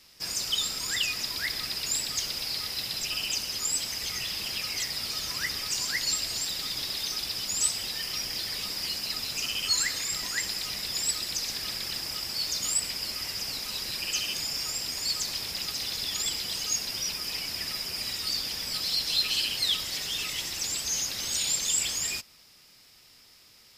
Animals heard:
Red-cheeked Cordonbleu